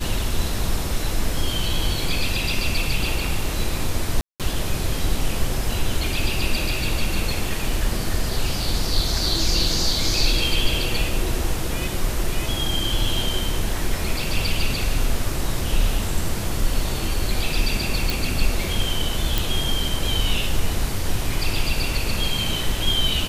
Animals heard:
American Robin, Blue Jay, Dark-eyed Junco, Ovenbird, Red-breasted Nuthatch, Red-eyed Vireo